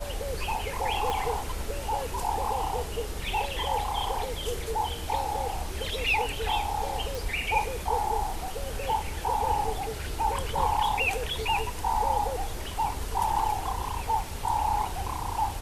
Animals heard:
Common Bulbul, Ring-necked Dove